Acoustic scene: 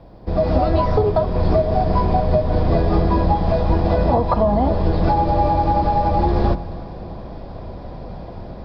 car